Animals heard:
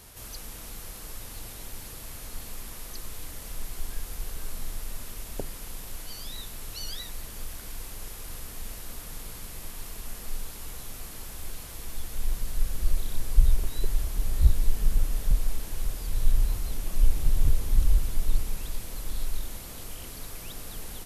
Eurasian Skylark, Hawaii Amakihi, House Finch